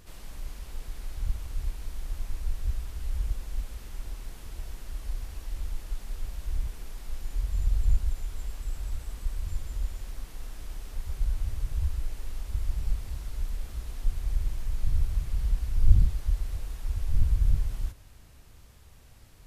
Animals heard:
Golden-crowned Kinglet